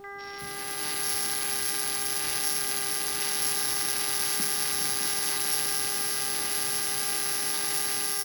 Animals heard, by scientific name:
Psaltoda claripennis